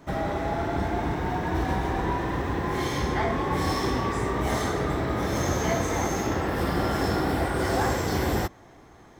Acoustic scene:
subway